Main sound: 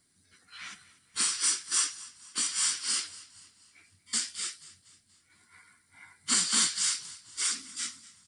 sniff